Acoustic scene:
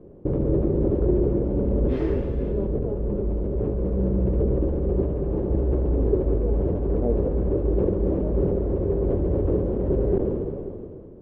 street